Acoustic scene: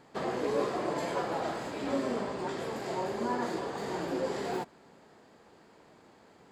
crowded indoor